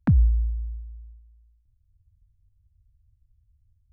KICK PACK 0301
KICK DRUM BD